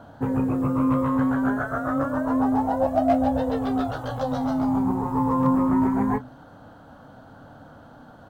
3-40min drone
Drone Made with Ableton 3.40 long